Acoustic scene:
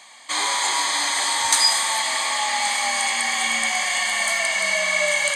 subway